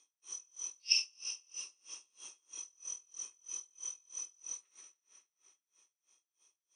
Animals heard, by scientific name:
Dendropsophus minutus